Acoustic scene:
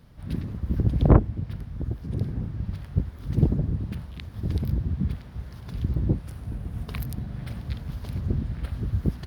residential area